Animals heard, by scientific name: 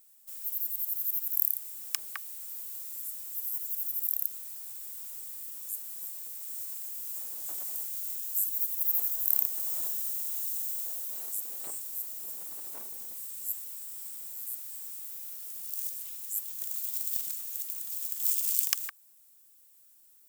Platycleis affinis